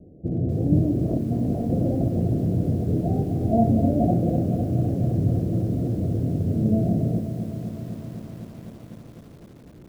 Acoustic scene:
elevator